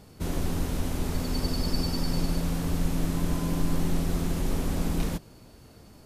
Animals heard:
Dark-eyed Junco